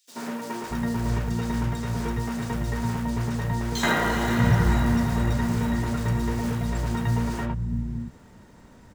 A jingle that could be used to indicate the start of a news program in any decent tv channel.